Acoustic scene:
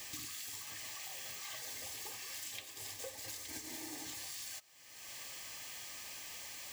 kitchen